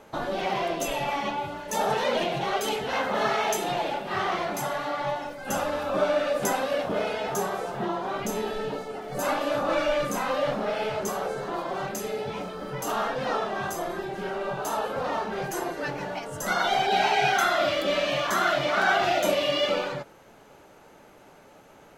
Public singing in China
This is a song sung by a group of (old) people in a park in Kunming, China. Recorded with Sony PCM-D50
china, community, song